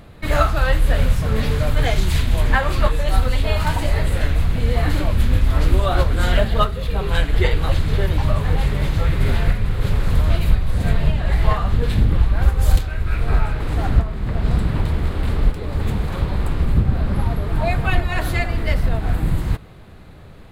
Elephant & Castle - Walking through underpass 2
ambiance, ambience, ambient, atmosphere, background-sound, city, field-recording, general-noise, london, soundscape